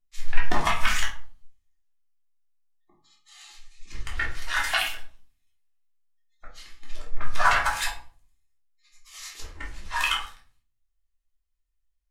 Flipping a book